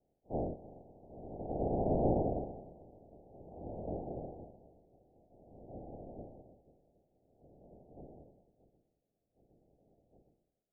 Some kind of rapid-fire pulse cannon.
cannon, drop, laser, sci-fi, shot, weapon